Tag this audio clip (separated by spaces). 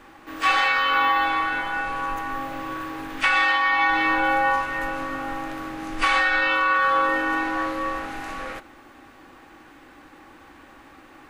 ring bells church twelve